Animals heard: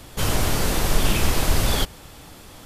Black-throated Blue Warbler, Red-eyed Vireo